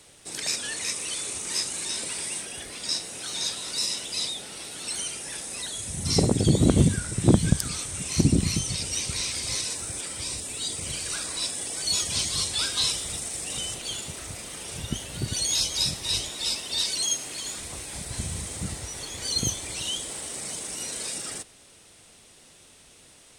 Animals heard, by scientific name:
Palapsalta circumdata